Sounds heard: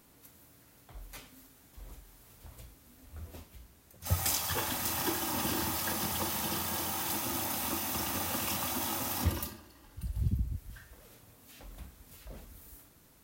footsteps, running water